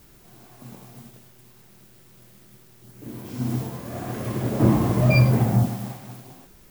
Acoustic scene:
elevator